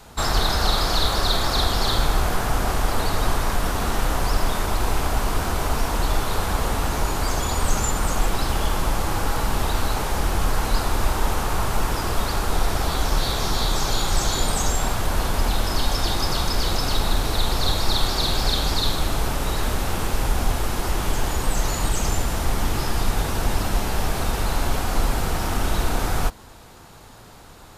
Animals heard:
Blackburnian Warbler, Ovenbird, Red-eyed Vireo